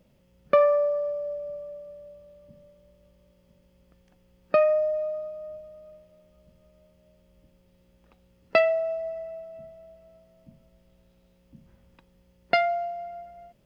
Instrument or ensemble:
electric guitar